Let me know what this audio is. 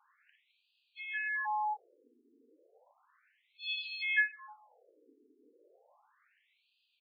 Rotating a metallic chair